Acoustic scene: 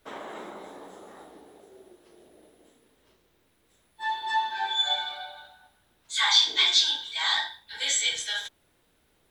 elevator